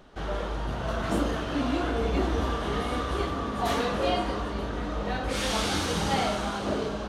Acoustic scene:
cafe